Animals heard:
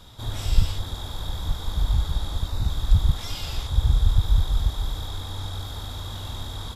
Gray Catbird